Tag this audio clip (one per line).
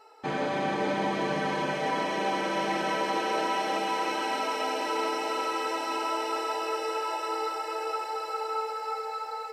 emotion
floating
distant
headphone-enhanced
convolution
synthetic-atmospheres
ethereal
atmospheric
metallic
blurred